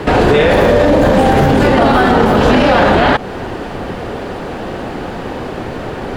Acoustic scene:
crowded indoor